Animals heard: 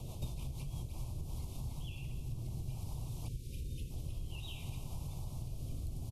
Great Crested Flycatcher, Yellow-throated Vireo